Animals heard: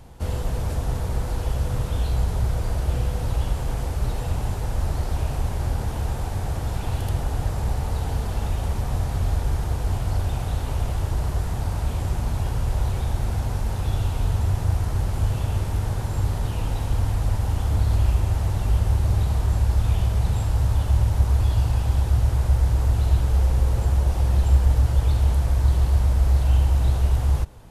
Black-capped Chickadee, Red-eyed Vireo